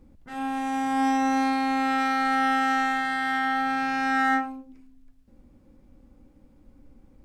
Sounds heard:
bowed string instrument, musical instrument, music